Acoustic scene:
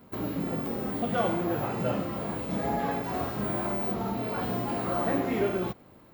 cafe